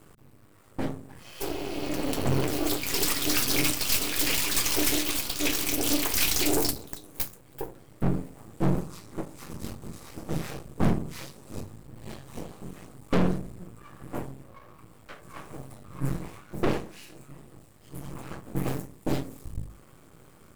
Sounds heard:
footsteps, running water